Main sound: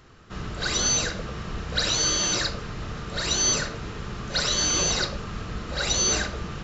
slide rail